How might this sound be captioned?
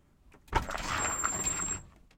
Winter - Opening Metal Screen Door
Opening a metal screen door through the snow. I'm not picky; I just want to see what this is used in.
door, metal, old, open